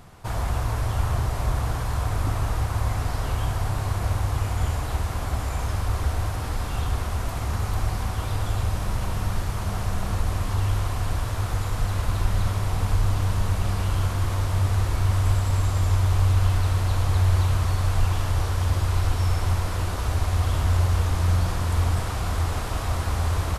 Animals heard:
Northern Cardinal